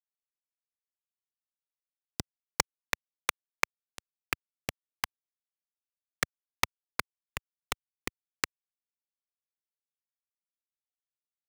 Claps03 FF052
One person clapping. Slight tinny quality, medium to fast tempo, low energy
clap-varations, Claps, clapping